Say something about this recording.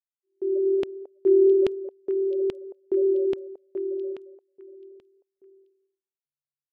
Choir Sting 3
A short choir sting with synthesized female vocalists.
I'd love to see it!
choir, choral, church, cinematic, female, melodic, music, musical, singing, stinger